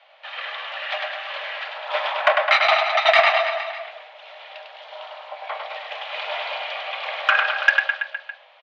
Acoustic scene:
kitchen